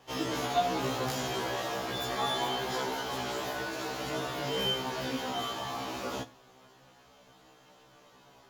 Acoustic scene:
subway station